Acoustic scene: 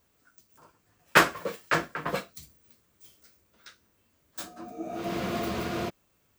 kitchen